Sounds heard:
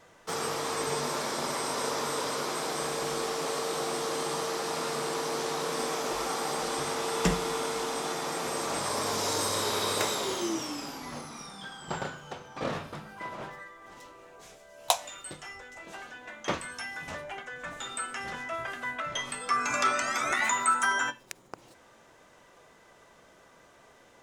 footsteps, light switch, phone ringing, vacuum cleaner